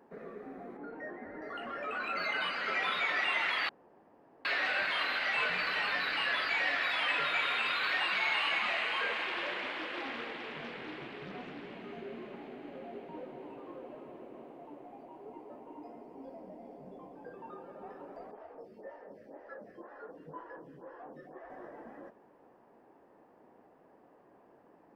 Computer beeping atmosheric noise.
robot, Computer, beep